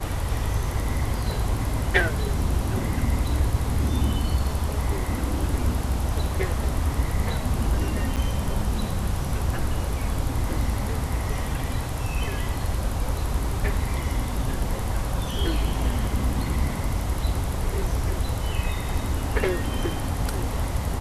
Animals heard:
American Robin, Wood Thrush